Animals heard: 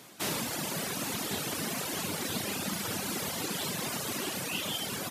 Scarlet Tanager